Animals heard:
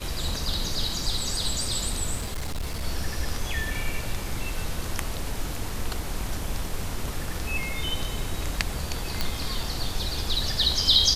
Black-and-white Warbler, Black-throated Blue Warbler, Ovenbird, White-throated Sparrow, Wood Thrush